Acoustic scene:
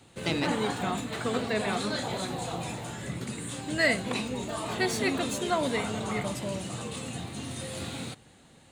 crowded indoor